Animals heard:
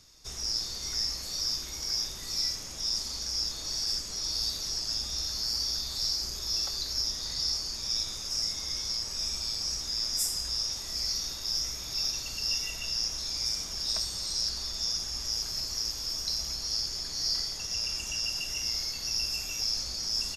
Hauxwell's Thrush